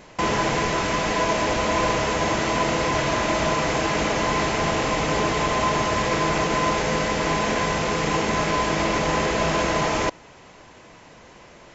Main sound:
fan